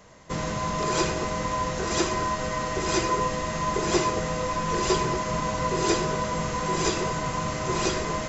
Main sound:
slide rail